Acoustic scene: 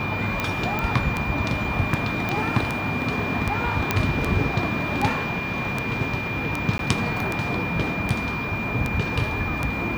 residential area